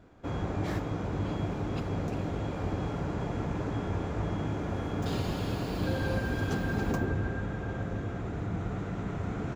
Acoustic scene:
subway